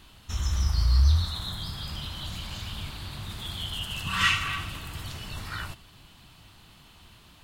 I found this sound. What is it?
Kotieläimiä pihalla, maalaistalo / Farmhouse yard, animals, poultry, a turkey sniffing, birds in the bg
Maalaistalon kotieläinpiha. Siipikarjaa, kalkkuna tuhahtelee etualalla, kauempana vuohi ja kukko. Taustalla vaimeaa liikennettä ja lintuja.
Paikka/Place: Suomi / Finland / Vihti, Ojakkala
Aika/Date: 12.06.1995